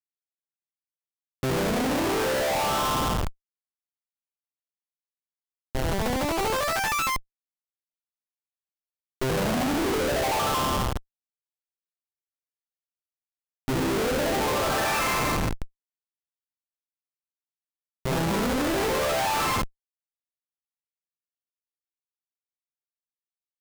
Level Up
Just a random sound I created in my piano. Originally it supposed to be a music, but after I failed making it, I decided to cut this part out.
The first one is the original version and the rest were alternate versions I created.
Made in 3ML Piano Editor
digital, effect, game, level, random, sfx, sound, up, various